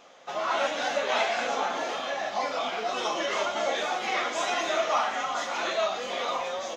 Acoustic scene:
restaurant